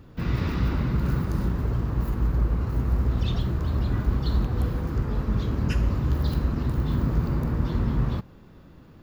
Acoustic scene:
park